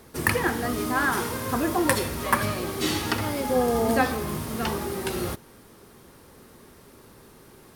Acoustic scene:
restaurant